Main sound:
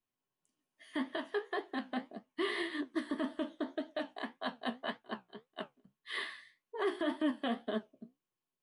laughter